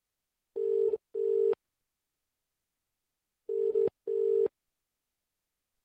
A British call tone recorded directly from phone.